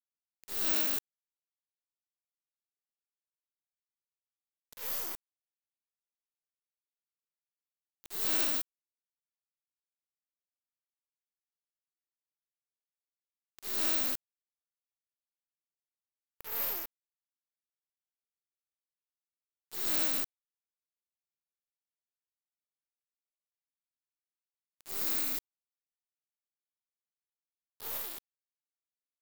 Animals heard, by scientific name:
Eupholidoptera forcipata